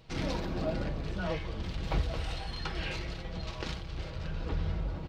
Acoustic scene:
bus